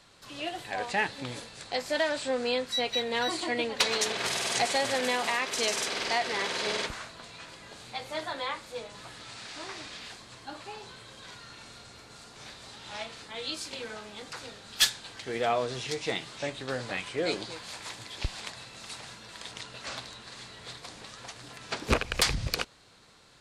Buying a mood ring and some clay in the gift store recorded at Busch Wildlife Sanctuary with Olympus DS-40.
ambient, cash, field-recording, nature, register, store